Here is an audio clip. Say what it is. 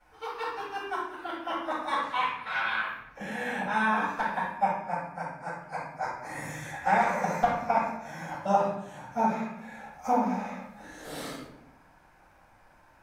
Evil Laugh 5
Condescending Evil Man Laughing Crazy and Madly